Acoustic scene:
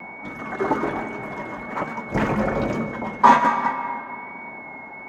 kitchen